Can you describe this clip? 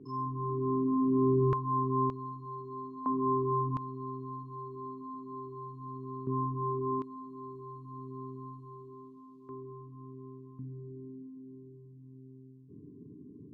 A high pitched chime sound that slowly fades out. Recorded with Ableton Live.
ambient, ring, chime, ding